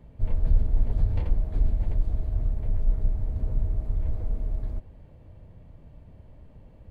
16-train-to-donetsk-everyone-asleep-lying-in-bed
At night in the night train. Lying on the bunk bed. Everyone is asleep and you can hear the rattling and creaking of various objects as the train shakes from left to right. The train was going pretty fast at this point.
field-recording, night, rattling, sleeping, train, ukraine